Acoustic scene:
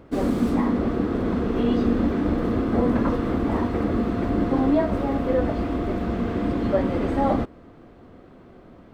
subway